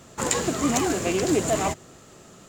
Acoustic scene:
park